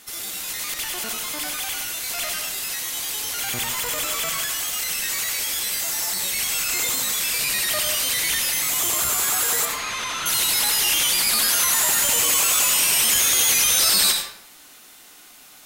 Genetic programming of sound synthesis building blocks in ScalaCollider, successively applying a parametric stereo expansion.